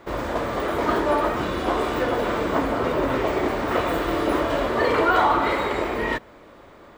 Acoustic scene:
subway station